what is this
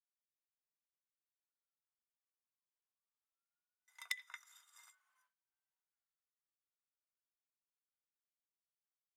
Pots a out sir
small pot shoved along fire escape. Foley use. Distant sirens in background.